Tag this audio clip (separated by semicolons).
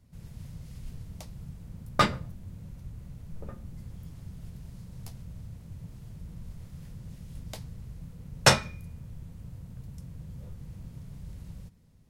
placing; pan; cooking; pot; chef; stove; kitchen; fire; cook